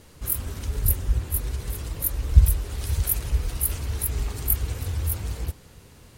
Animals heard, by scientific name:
Pholidoptera griseoaptera